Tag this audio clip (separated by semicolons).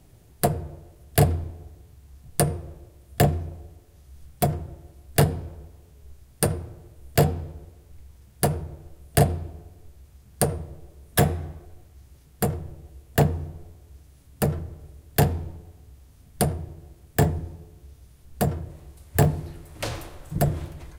clock; time